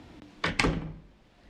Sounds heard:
slam, door, domestic sounds and home sounds